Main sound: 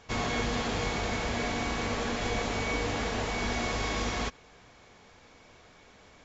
fan